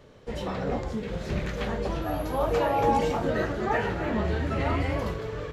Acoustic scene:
crowded indoor